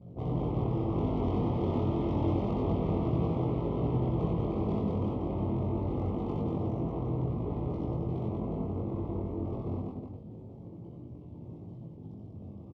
One of a series I recorded for use in videao soundtacks.